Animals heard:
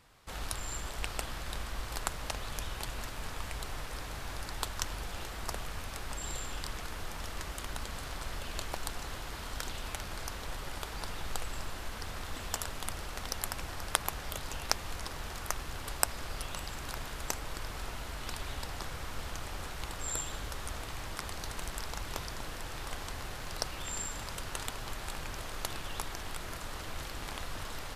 Brown Creeper